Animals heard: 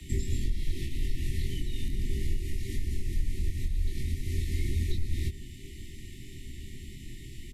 Black-capped Chickadee, Red-winged Blackbird